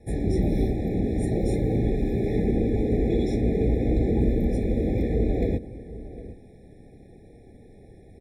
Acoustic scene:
subway